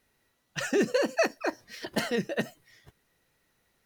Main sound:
laughter